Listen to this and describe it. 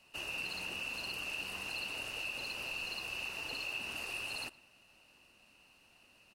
Night Stream and Clicking Crickets
A soundscape comprised of night insects and a flowing stream.
ambiance, clicking, crickets, field-recording, insects, nature, night, soundscape, stream, summer, urban